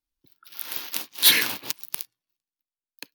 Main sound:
sneeze